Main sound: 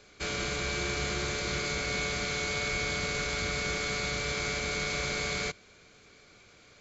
pump